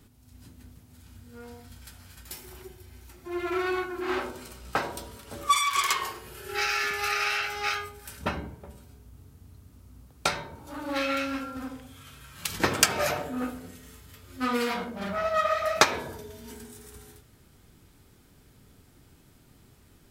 Metal Gate 01
Metal gate on a trailer opening and closing.
closing, creak, gate, metal, opening